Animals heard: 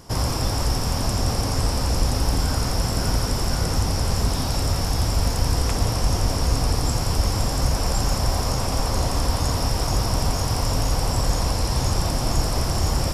Black-capped Chickadee